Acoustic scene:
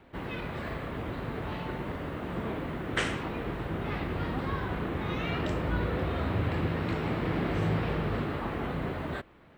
residential area